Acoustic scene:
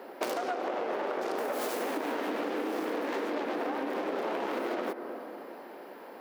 crowded indoor